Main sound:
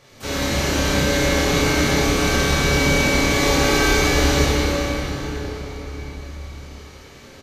pump